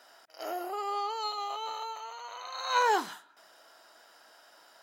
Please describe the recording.
build up then release 2
An older midwestern woman voices herself gathering energy before releasing a powerful energy ball attack (this was for a video game).
recorded with ICD UX560
Recorded with ICD UX560, possibly while using a deadcat.
acting, american, build-up, english, exertion, female, game, grunt, pain, power, power-up, video-game, vocal, voice, voice-act, voice-acting, woman